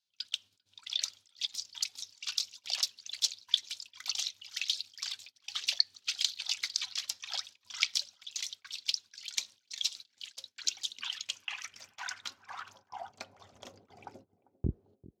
water splash
water, pour, splash, liquid, drops